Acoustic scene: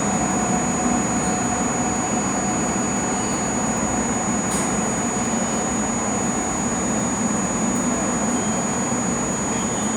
subway station